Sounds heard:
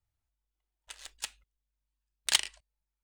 camera, mechanisms